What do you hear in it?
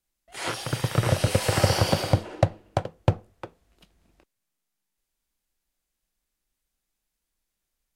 Balloon inflating while straining it. Recorded with Zoom H4